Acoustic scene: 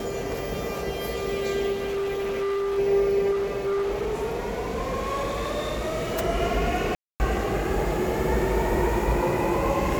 subway station